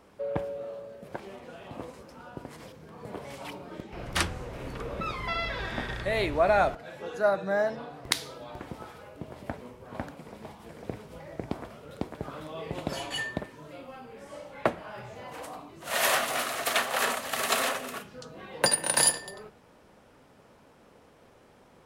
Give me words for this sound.
Friends Meeting-Going To Club
This audio file goes through a friends meeting with some alcoholic drinks. AFter that they take a taxi with destionation, the club.
friends, goodmood